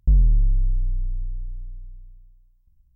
Vermona Kick 7
From the KICK Channel of the Vermona DRM 1 Analog Drum Synthesizer